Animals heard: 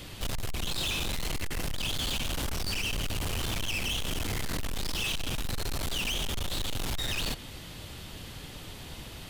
Eastern Wood pewee, Red-eyed Vireo